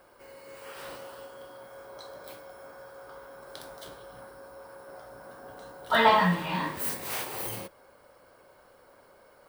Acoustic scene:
elevator